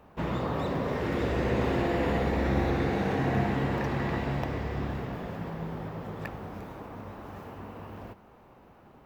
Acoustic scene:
residential area